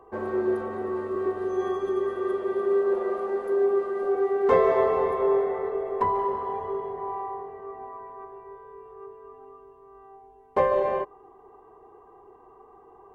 Title: Dispair
Genre: Piano, Emotional, Despair
I tried to make despair music and do minimalistic things, I'm using FL Studio with free VST & Sample Packs